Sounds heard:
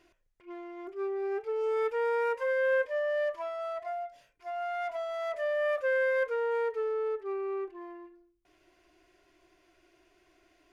wind instrument and woodwind instrument, musical instrument, music